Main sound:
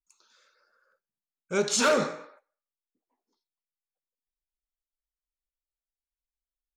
sneeze